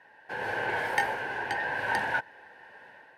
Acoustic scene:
restaurant